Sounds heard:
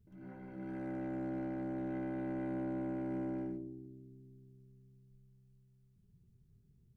bowed string instrument, musical instrument, music